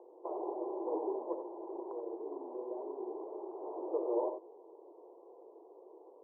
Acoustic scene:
car